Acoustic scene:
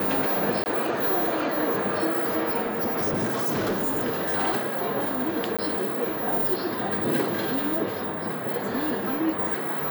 bus